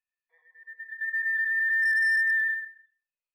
microphone feedback8
A Blue Yeti microphone fed back through a laptop speaker. Microphone held real close to invoke feedback. Sample 3 of 3, medium pitch shifted down.
squeal, microphone, harsh, oscillating